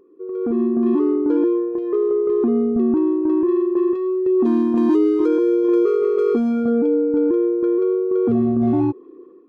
minibrute test 1
Loop created with an Arturia Minibrute July 8, 2019, using Audacity. Sub Osc. Key of B flat.